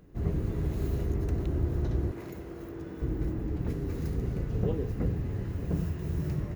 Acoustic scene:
bus